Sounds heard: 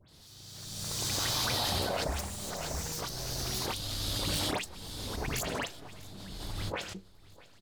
slam, train, rail transport, vehicle, door, domestic sounds and home sounds